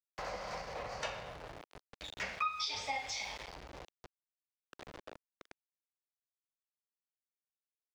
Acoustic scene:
elevator